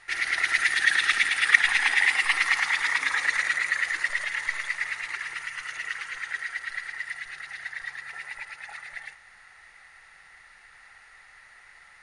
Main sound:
power drill